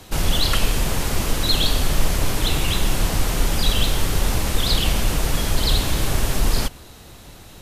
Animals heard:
Red-eyed Vireo